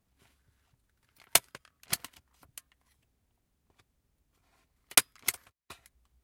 Stapling paper 02
Stapling papers with a metal stapler
crunch, stapler, office, metal